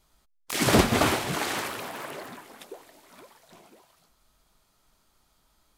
Foley Natural Water Jump Mono
Jump into water (x3)
Gears: Tascam DR-05
beach, body, field-recording, human, jump, jumping, pool, river, sea, splash, splashing, swim, swimming, swimming-pool, water